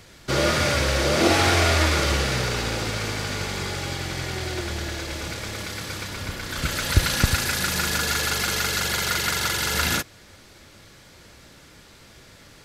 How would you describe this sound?
A Hyundai IX35 can be heard.
It is started, runs a bit with isolated revs, and is turned off again.
Before and after startup you can hear the car's control electronics.
Equipment:
Beyerdynamic MCE 86 N(C)
Zoom H4n
File:
Mono
My file naming scheme follows the UCS (Universal Category System) guidelines.